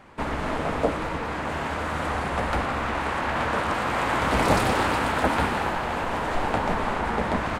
cars on Leningradskiy bridge1
Cars drive over the Leningradskiy bridge.
Recorded 2012-09-29 04:30 pm.